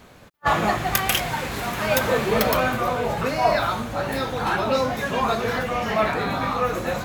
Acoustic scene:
crowded indoor